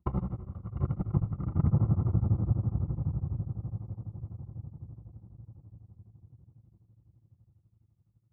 Deep sea monster
Going for a Deep Sea type groan.